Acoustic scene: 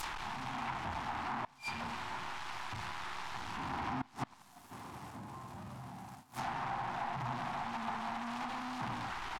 elevator